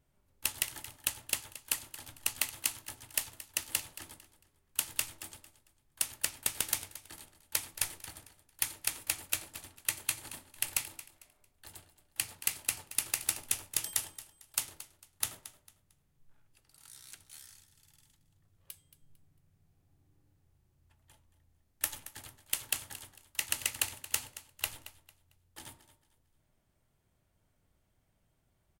Typewriter Typing
Typing on a Smith Corona Typewriter.
Typewriter, Typing, Typewriter-typing